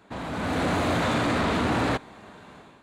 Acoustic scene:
street